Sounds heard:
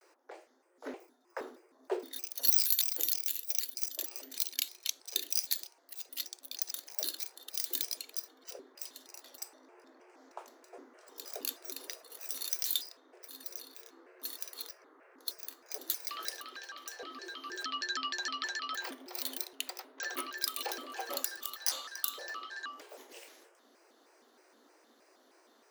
door open close, footsteps, keychain, phone ringing